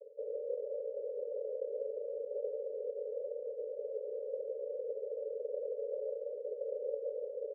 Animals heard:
American Robin, Black-throated Blue Warbler, Eastern Wood pewee, Ovenbird, Red-eyed Vireo